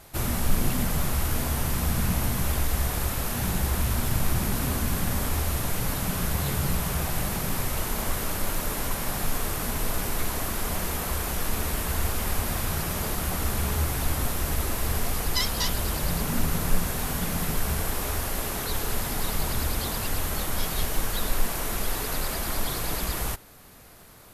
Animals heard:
Gray-crowned Rosy-Finch, unidentified bird